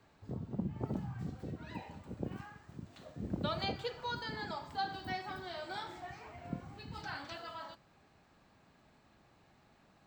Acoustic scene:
park